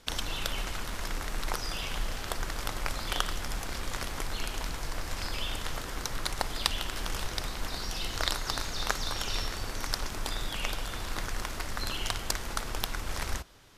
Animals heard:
Black-throated Green Warbler, Ovenbird, Red-eyed Vireo